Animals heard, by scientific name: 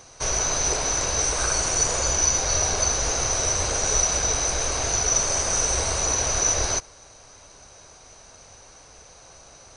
Phyllomedusa distincta